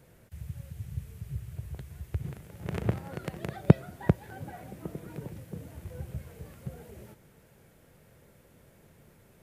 crackle fx
i went to a zoo and recorded a few things
crackle, fx, noise